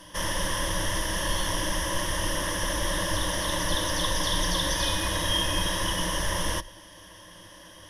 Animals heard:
Hermit Thrush, Ovenbird